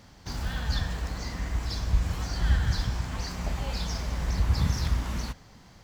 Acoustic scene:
residential area